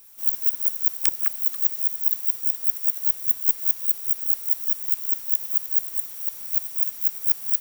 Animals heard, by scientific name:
Metrioptera saussuriana